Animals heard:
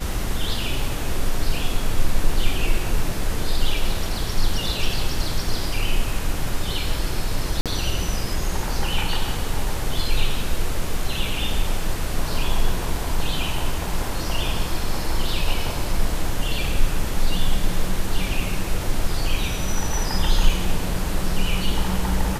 Black-throated Green Warbler, Ovenbird, Pine Warbler, Red-eyed Vireo, Yellow-bellied Sapsucker